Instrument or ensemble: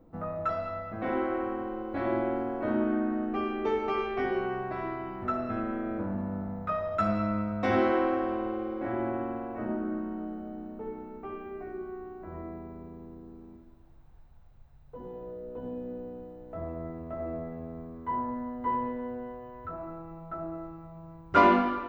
solo piano